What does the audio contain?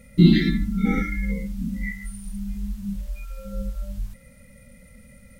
Bonks, bashes and scrapes recorded in a hospital at night.
hospital, percussion